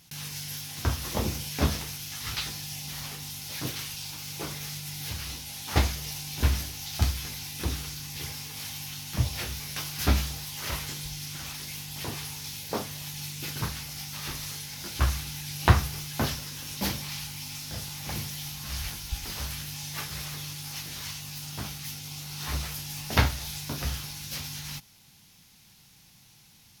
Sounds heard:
footsteps, running water